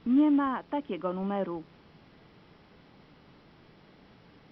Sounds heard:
human voice